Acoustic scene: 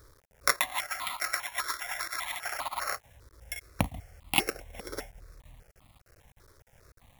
kitchen